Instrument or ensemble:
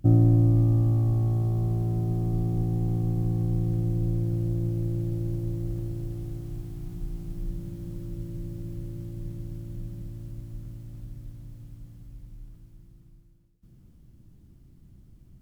grand piano